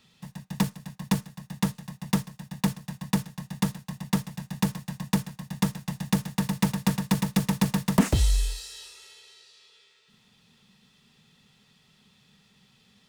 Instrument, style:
drum kit, jazz